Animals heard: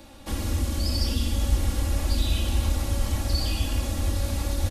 Red-eyed Vireo